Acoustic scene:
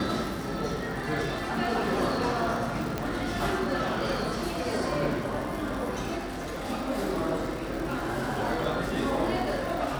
cafe